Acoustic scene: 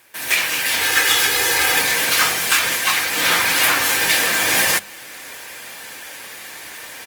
restroom